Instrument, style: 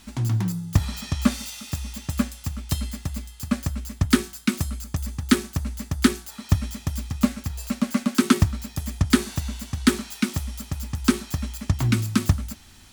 drum kit, rock